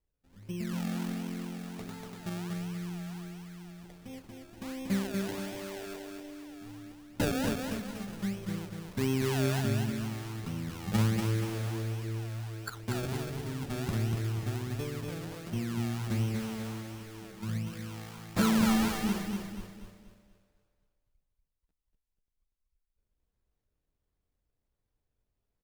A train is coming through my window
The sound of a train comes through my window while I improvise with my acoustic guitar.